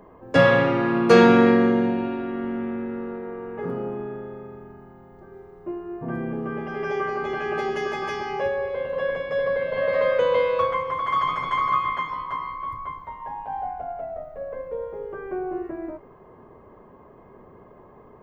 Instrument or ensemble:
solo piano